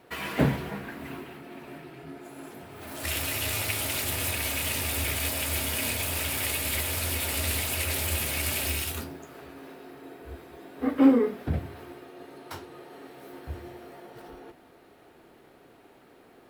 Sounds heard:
light switch, running water, toilet flushing